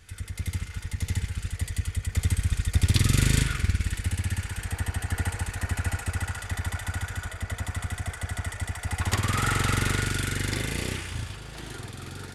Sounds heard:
motor vehicle (road), vehicle